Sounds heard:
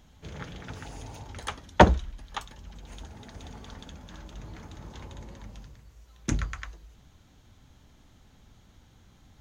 wardrobe drawer open close